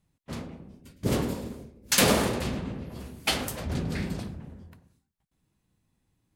long-metal-hit-01
Metal hits, rumbles, scrapes. Original sound was a shed door. Cut up and edited sound 264889 by EpicWizard.
bell, blacksmith, clang, factory, hammer, hit, impact, industrial, industry, iron, lock, metal, metallic, nails, percussion, pipe, rod, rumble, scrape, shield, shiny, steel, ting